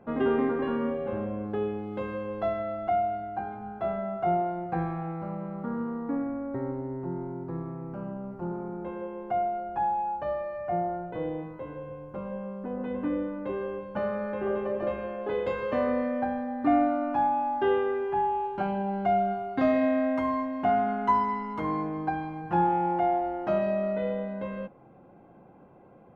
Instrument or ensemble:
solo piano